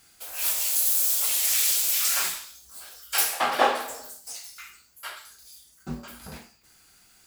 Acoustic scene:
restroom